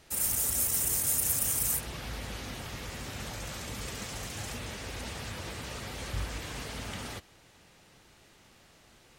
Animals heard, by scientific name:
Gomphocerippus rufus